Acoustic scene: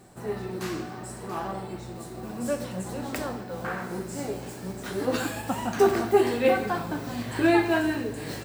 cafe